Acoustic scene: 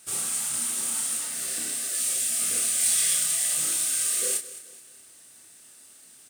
restroom